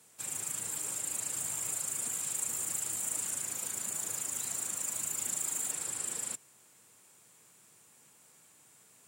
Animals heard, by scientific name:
Tettigonia cantans